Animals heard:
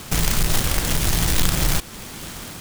American Crow